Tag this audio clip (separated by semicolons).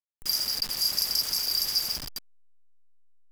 bell; ring; ringing